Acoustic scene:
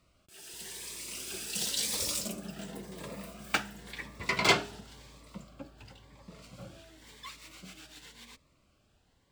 kitchen